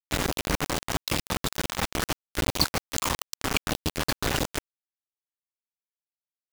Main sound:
pump